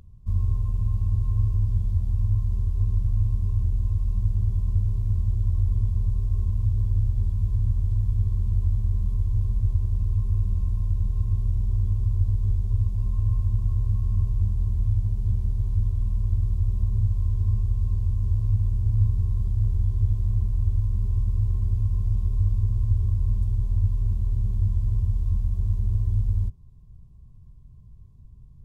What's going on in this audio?
strange ventilation
Ventilation in a small service room, recorded inside a washing machine.
EM172-> ULN-2
bass, drone, resonance, room-tone, ventilation, washing-machine